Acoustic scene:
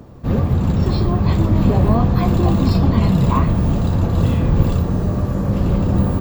bus